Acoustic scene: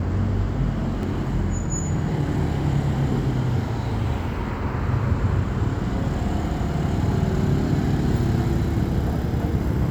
street